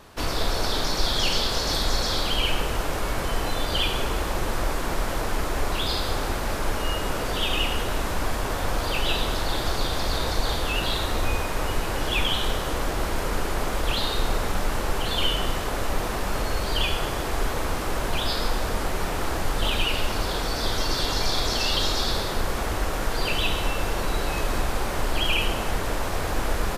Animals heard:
Hermit Thrush, Ovenbird, Red-eyed Vireo